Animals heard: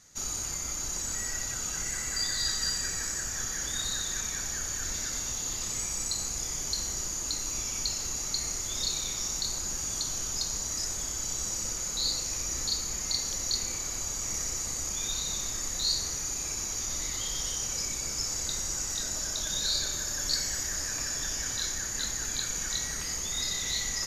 Black-faced Antthrush, Buff-throated Woodcreeper, Hauxwell's Thrush, Long-winged Antwren, Piratic Flycatcher